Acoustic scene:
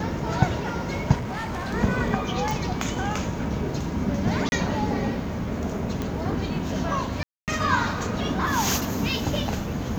park